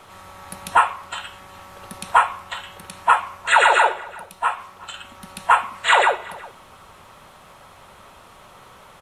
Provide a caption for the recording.
bubble shooter 161010
16.10.10: the bubble shooter sound. my office. during of the PhD defence preparations.
Poznan, Poland
game, shhoting, internet, home, computer